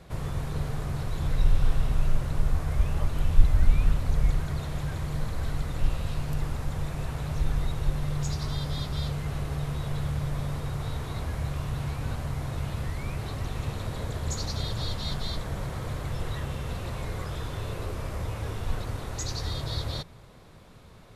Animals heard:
Black-capped Chickadee, Northern Cardinal, Red-winged Blackbird